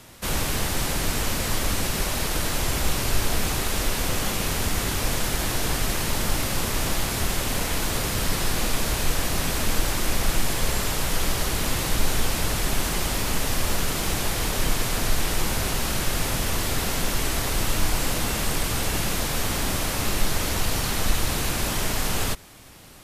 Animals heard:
Golden-crowned Kinglet, Red-breasted Nuthatch, Yellow-rumped Warbler